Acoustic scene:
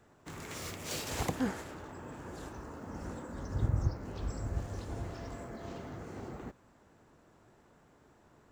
residential area